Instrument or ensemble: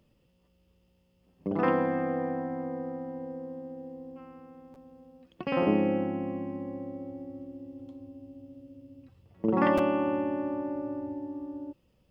electric guitar